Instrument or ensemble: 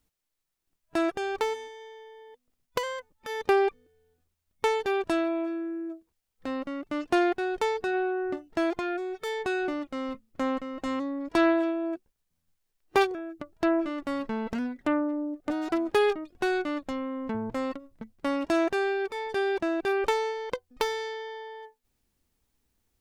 acoustic guitar